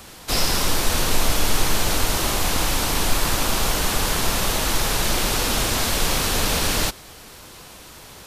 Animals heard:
Black-capped Chickadee, Black-throated Green Warbler